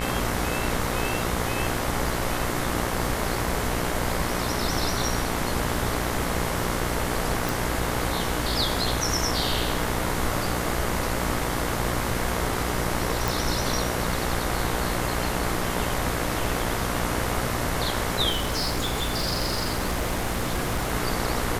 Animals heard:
Fox Sparrow, MacGillivray's Warbler, Mountain Quail, Red-breasted Nuthatch